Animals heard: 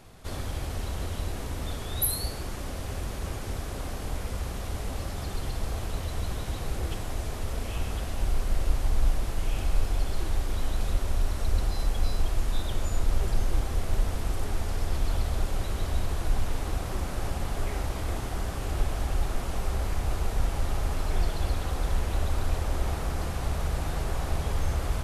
Eastern Wood-Pewee, House Wren, Song Sparrow